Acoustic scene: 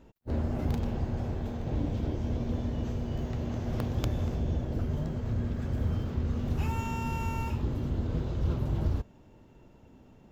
bus